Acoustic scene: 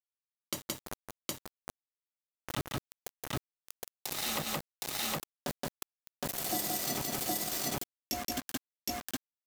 kitchen